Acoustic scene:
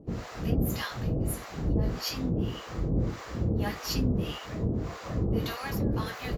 subway